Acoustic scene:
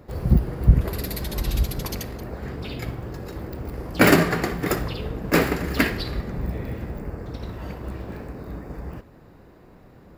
residential area